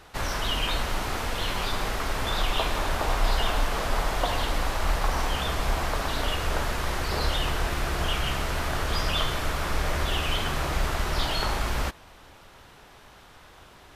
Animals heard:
Red-eyed Vireo